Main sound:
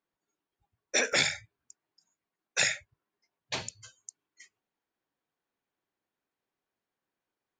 throat clearing